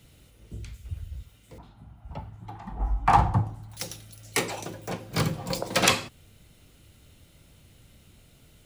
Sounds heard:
door open close, keychain, running water